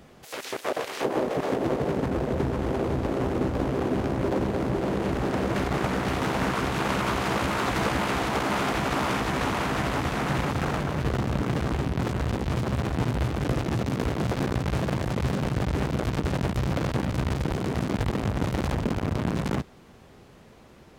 Analog Sandstorm was made with a Triton, and 2 Electrix effect processors, the MoFX and the Filter Factory. Recorded in Live, through UAD plugins, the Fairchild emulator,the 88RS Channel Strip, and the 1073 EQ. I then edited up the results and layed these in Kontakt to run into Gating FX.
Distortion, Analog-Filter, Noise